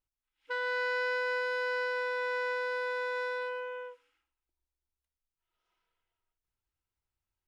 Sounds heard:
wind instrument and woodwind instrument, musical instrument, music